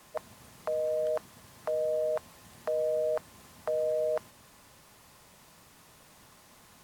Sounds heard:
telephone, alarm